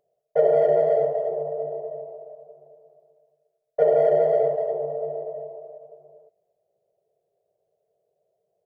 sonar submarine radar deepsea hydrogen skyline com
Quicker sonar pings with a shorter decay.
Made in FL Studio 10
aquatic, deep-sea, depth, navy, ping, sea, sonar, sub, submarine, underwater